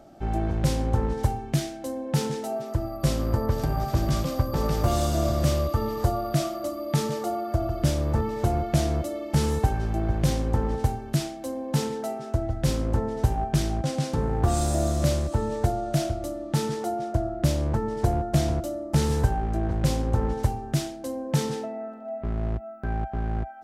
A mysterious beat for your mysterious projects!
thriller, mystery, Suspenseful, tense, adventure